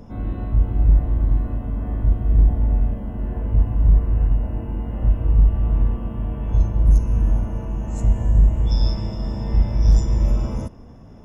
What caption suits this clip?
Hypnotic Heartbeat Atmosphere (Freqman Cliche Hypnotic)
A very long atmosphere containing a heartbeat I synthesized from scratch. There's the heartbeat, then three loooong pads that lead up to the part where I used freqman's Cliche Hypnotizing sample. I HP-filtered the hell out of that thing, then put delay on it, rearranged it by reversing parts and I stretched it out some. At the end I tried to make two heartbeats at one time, didn't really work, I just got really low bass distortion... Anyways, This is a long one (+2:00!) Addition to my "Detailed Soundscapes" Pack.
remix, long, new-age, mellow, heartbeat, track, electronica, atmosphere, pad, ambient, electric, effects, sphere